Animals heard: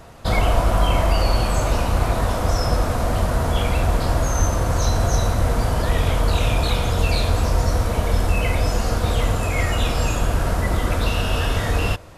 Gray Catbird, Red-winged Blackbird